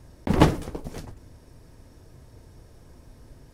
S022 Plastic Impact Mono
Rally car colliding with a plastic barrier